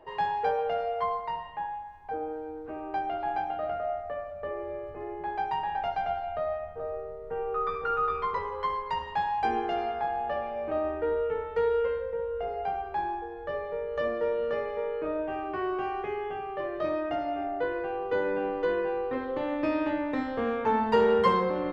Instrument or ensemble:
solo piano